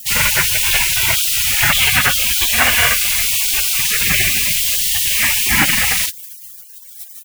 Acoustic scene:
park